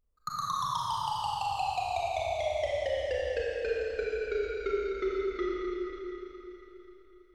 Clicker down long
A clicker sound with changing speed.
Clicker, Landing, FX, effects, SFX